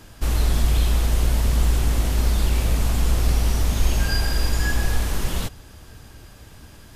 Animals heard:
Black-throated Green Warbler, Blue Jay, Red-eyed Vireo